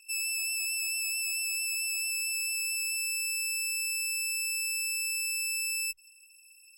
Simple lead sound with clarity and some vibrato in the end. Sampled from a ATC-X in E5 key.
clear, lead